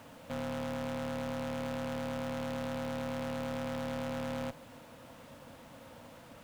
machinery hum
Electronic hum created in Pro Tools.
drone, device, hum, machinery, science